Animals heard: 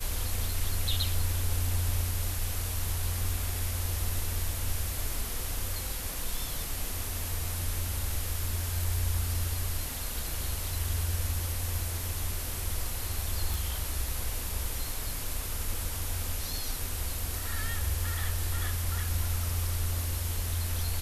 Erckel's Francolin, Eurasian Skylark, Hawaii Amakihi